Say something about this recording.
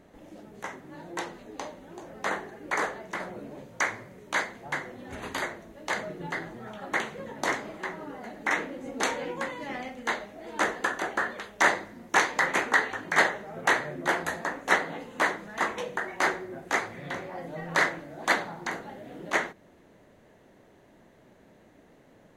SUDAN SONGS EL OBEID
Mono. Recorded with basic Uher tape-recorder. In El-Obeid, Sudan, women and men (Zandé ?) sing several types of songs.
voices, clapping, field-recording, songs, Sudan, Soudan, people, guttural